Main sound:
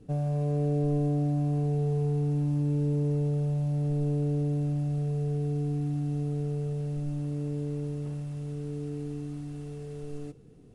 piano